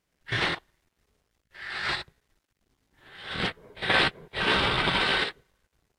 a dragon or monster -smelling
smelling, Dragon, wheeze